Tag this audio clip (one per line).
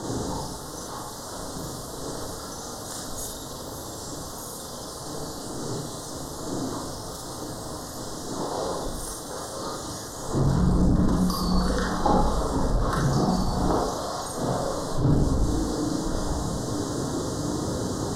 door
key
keyring
unlock